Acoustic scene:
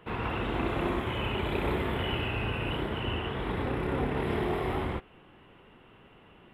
street